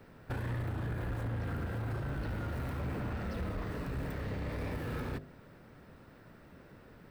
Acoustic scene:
residential area